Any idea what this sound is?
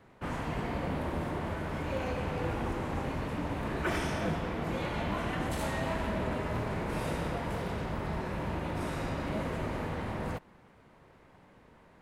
Train Station Atmosphere
Valencia's North Station atmosphere at noon.